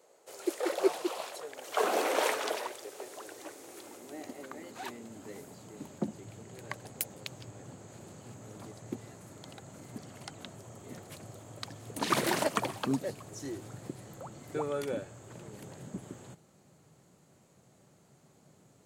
Recorded in 2011 on the documentary "Arutam" project. With a Rode Stereo XY mic thru a Boom. This one was recorded on a float doing a little swimming with piranias :)
ambience, atmo, atmosphere, boat, ecuador, equador, field-recording, Float, jungle, Mike-Woloszyn, primary-rainforest, rainforest, River, stereo, Tunk, Water, Woloszy, Woloszyn-Mike